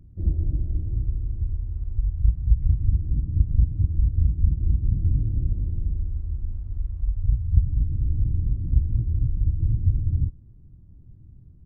Metal Board Wobble Big
A big metal board wobbling.
Board, Wobble